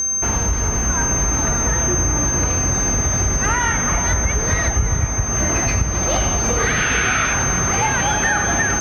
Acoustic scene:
park